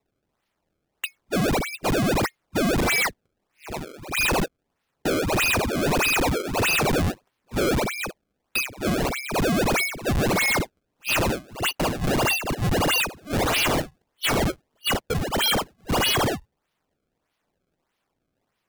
Third Bird Synth 03
Alien birds warbling.